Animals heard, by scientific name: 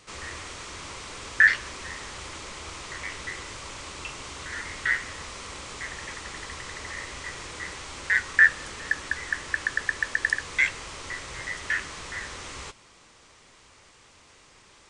Boana bischoffi, Sphaenorhynchus surdus